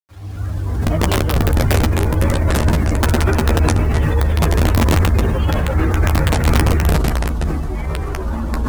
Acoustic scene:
street